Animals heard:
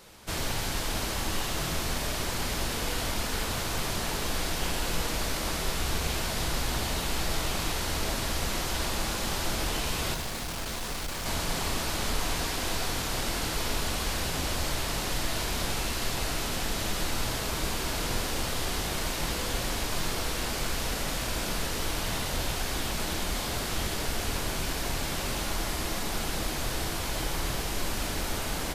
Mourning Dove